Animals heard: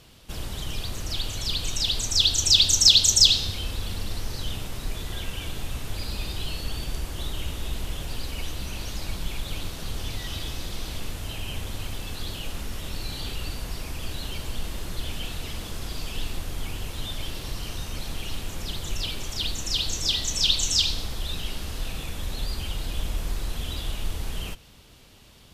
Black-throated Blue Warbler, Chestnut-sided Warbler, Eastern Wood pewee, Ovenbird, Red-eyed Vireo, Wood Thrush